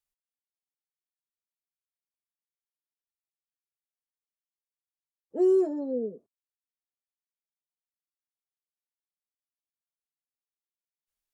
Eurasian eagle-owl (Bubo bubo) - Bird - Animal - Forest - Uhu - Eulen - Greifvögel - Vögel - Wald
V, Animal, eagle-owl, Forest, gel, Bird, Uhu, Greifv, Eulen, owl, Park